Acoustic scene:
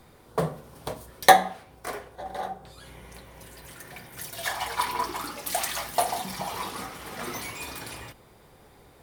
restroom